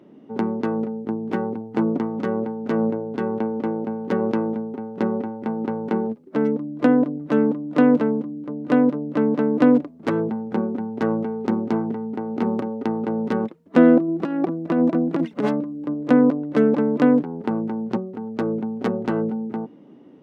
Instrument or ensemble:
acoustic guitar